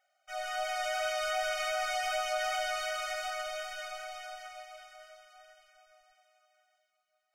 Pad 4th+7th
These sounds are samples taken from our 'Music Based on Final Fantasy' album which will be released on 25th April 2017.
Music-Based-on-Final-Fantasy, Pad, Sample, Synth